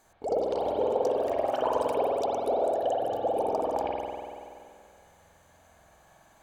Bubbles Short 1
Blowing through a straw into a bottle of water. Short version.
ocean, blowing, water, bubbles